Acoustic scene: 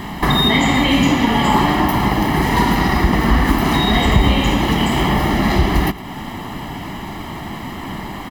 subway station